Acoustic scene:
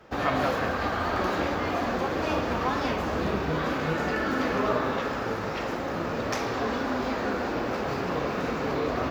crowded indoor